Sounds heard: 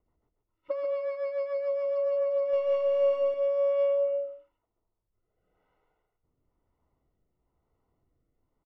wind instrument and woodwind instrument, musical instrument, music